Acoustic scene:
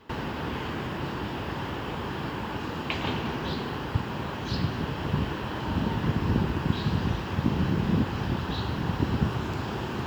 residential area